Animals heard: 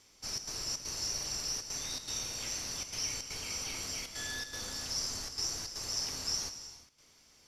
Piratic Flycatcher, White-winged Becard